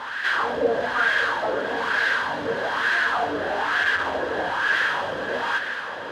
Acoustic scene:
cafe